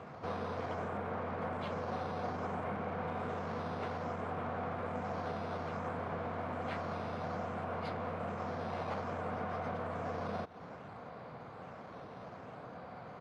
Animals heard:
Red-winged Blackbird